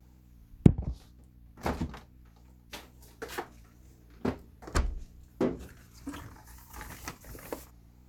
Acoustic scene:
kitchen